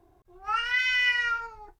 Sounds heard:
meow, cat, domestic animals and pets, animal